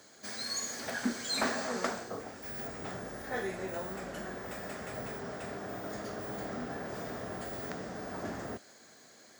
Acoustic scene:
bus